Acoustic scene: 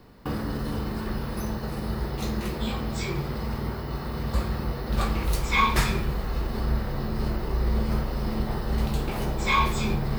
elevator